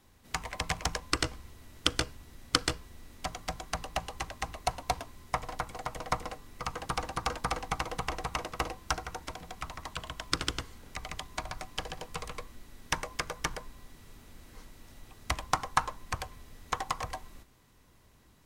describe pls
Typing sounds from an ALPS made SM-FKB401 "ALPSaver" which uses SKCCBJ switches.